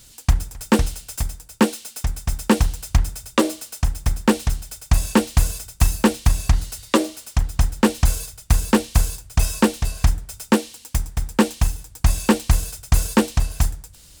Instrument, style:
drum kit, rock